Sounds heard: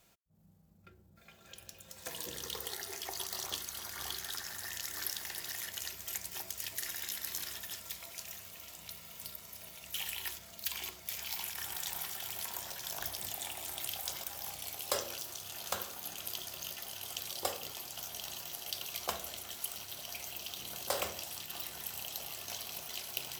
light switch, running water